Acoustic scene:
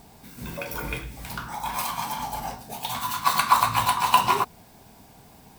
restroom